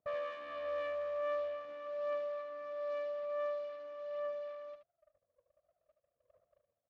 Dist Chr Dmj 2strs 12th up
Fretted 12th fret on the D (4th) string and the 11th fret on the G (3rd) string. Up strum.
distorted-guitar, lead-guitar, distortion, chords, guitar-chords, distorted, lead, guitar